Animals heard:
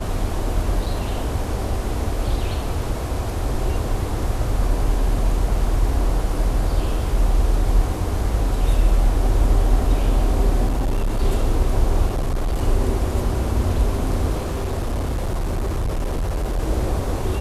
Red-eyed Vireo